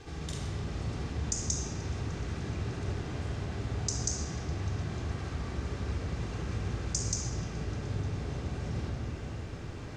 meadow with foreground robin
calm meadow, south of France, end of the summer, 6 min.
insects, many flies, some grasshooper, different birs including pheasant (2.03).
A robin is arriving during the recording (3.10) and stays very next to us, on the right hand side, sometimes flitting.
2009
recorded with schoeps AB ORTF
recorded on soundddevice 744T
bird, grasshopper, robin, rural, meadow, insects, France, birds, nature, field-recording